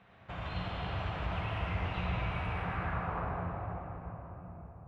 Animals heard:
Gray Catbird